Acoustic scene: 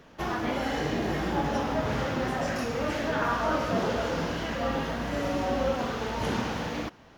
restaurant